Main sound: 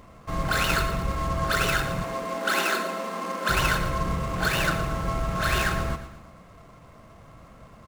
slide rail